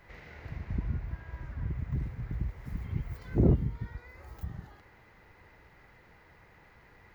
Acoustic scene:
residential area